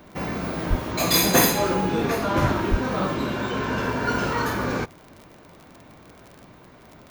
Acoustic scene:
cafe